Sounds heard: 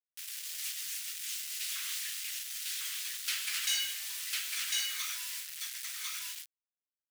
cutlery dishes, phone ringing, running water, vacuum cleaner